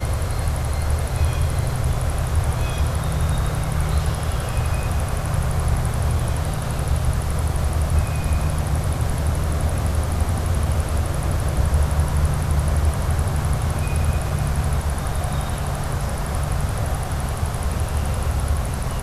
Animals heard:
Blue Jay